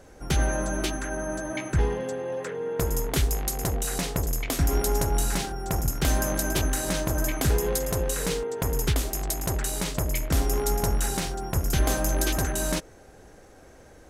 Content warning
experimental, amphora, Thalamus-Lab, multisample, ceramics, 1-shot